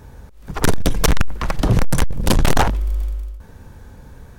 Microphone falls
The sound of a microphone (or in this case, my old headset) being dropped while it's recording.
fall, headset, microphone, tumble